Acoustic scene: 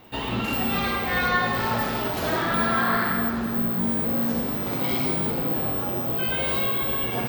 cafe